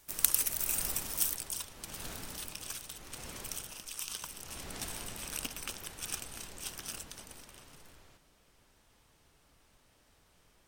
BELLEUDY Cosima 2020 2021 Fire
This sound is a modulated pink sound added to a recorded sound.
I recorded myself scrunching aluminum paper to create the sparkling fire and modulated it.